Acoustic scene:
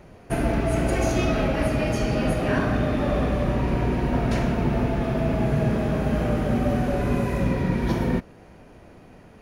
subway station